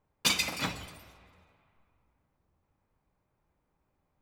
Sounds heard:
shatter, crushing, glass